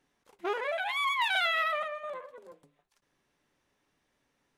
A wailing sound from the alto sax.
event, howie, sax, smith, wail